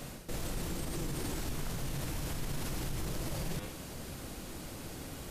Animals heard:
Blackburnian Warbler